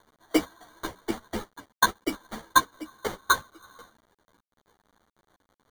EFe JanCasio 61bpm
retro drum-machine loop recorded from 70´s organ+fx-------------------------------------------------------------------------------------------------------------------------------------------------------------------------------------------------------------------------------------------------------------------
analog, drum-loop, drum-machine, electro, percussion, retro, vintage